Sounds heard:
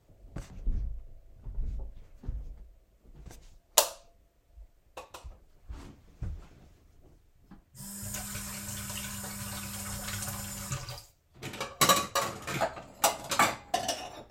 cutlery dishes, footsteps, light switch, running water